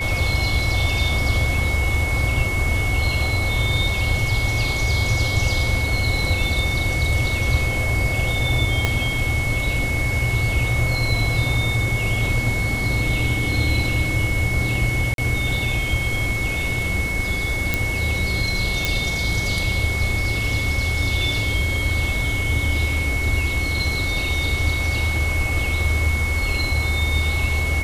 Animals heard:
Black-capped Chickadee, Ovenbird, Red-eyed Vireo